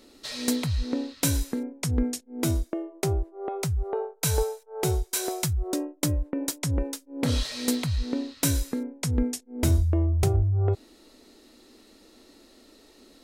Chill Videogame Music
videogame, loop, chill, music, relaxed